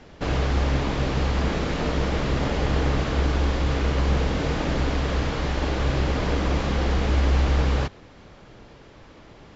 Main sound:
fan